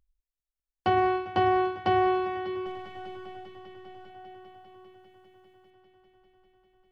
F Sharp Piano Sample
piano, sharp